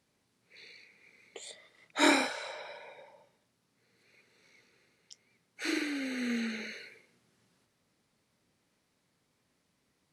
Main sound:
sigh